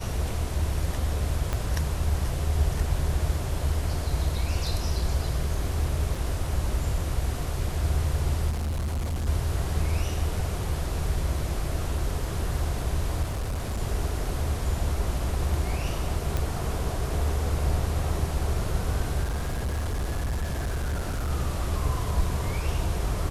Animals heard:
Great Crested Flycatcher, Ovenbird